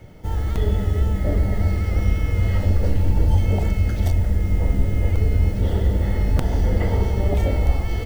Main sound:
mosquito